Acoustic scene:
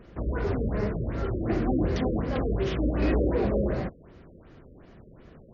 subway station